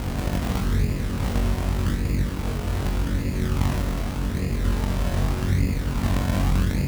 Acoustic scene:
park